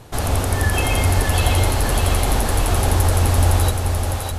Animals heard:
Wood Thrush